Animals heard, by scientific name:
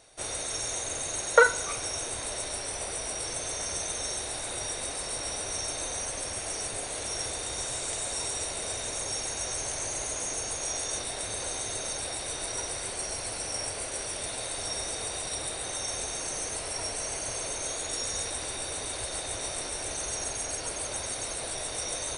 Boana albomarginata, Boana faber